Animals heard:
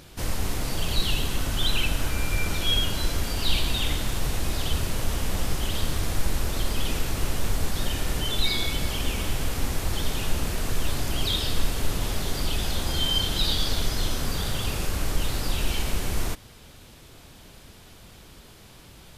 Hermit Thrush, Ovenbird, Red-eyed Vireo